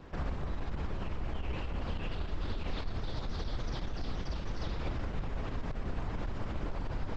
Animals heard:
Eastern Wood pewee, Ovenbird, Scarlet Tanager